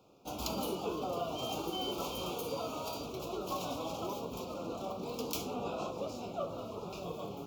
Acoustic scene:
cafe